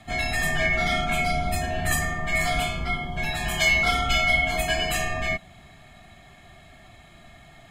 Nautical Wind Chimes in Sault Ste. Marie, Ontario, Canada
Nautical Wind Chime sculpture located on the St. Mary's River boardwalk in Sault Ste. Marie, Ontario, Canada.
You can download a pack of free stock footage taken during the time of this recording here:
amateur, art-installation, bells, boardwalk, canada, cars, chimes, field-recording, high-quality, historical, nature, nautical, noise, river, sculpture, urban, water, wind-noise, zoom, zoom-h4